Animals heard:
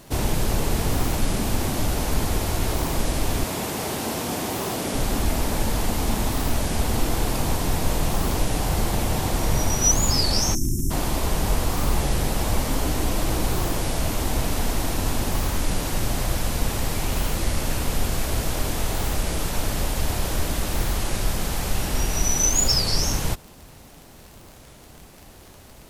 Black-throated Green Warbler